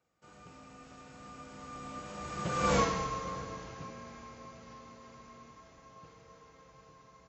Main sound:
slide rail